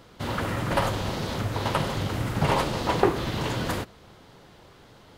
Cleaning windows in Couch 201
Mechanical sound from an automatic window washing machine. Recorded from indoors in Couch building (Georgia Tech, Atlanta, GA, USA), on April 8, 2016, with a Zoom H1 Handy Recorder.
field-recording, machines, rhythmic, water